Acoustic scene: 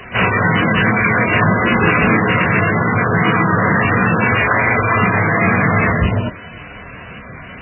restroom